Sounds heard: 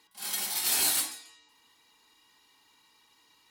tools